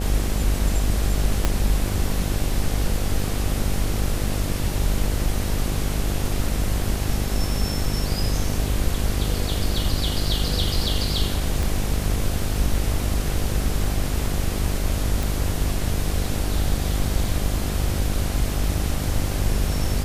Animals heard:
Black-throated Green Warbler, Blackburnian Warbler, Ovenbird